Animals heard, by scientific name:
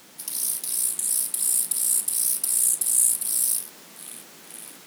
Chorthippus mollis